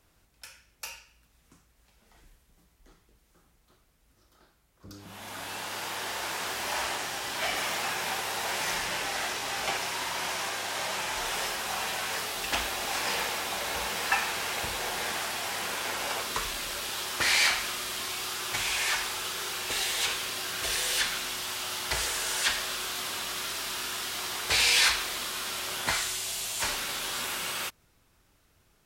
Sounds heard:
light switch, vacuum cleaner